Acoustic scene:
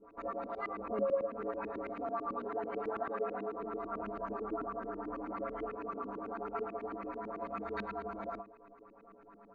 cafe